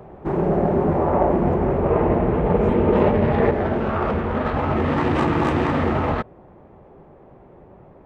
Eurofighter Typhoon. Day before Dunsfold Wings and wheels 2015. What a racket, blew the cobwebs outta the house.